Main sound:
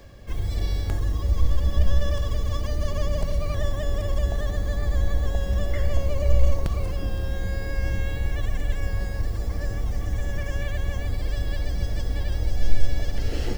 mosquito